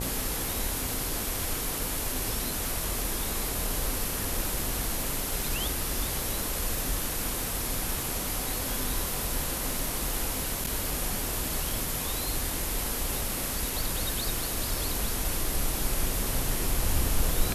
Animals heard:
Hawaii Amakihi